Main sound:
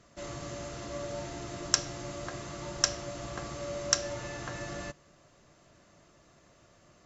valve